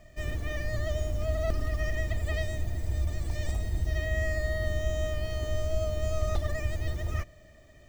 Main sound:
mosquito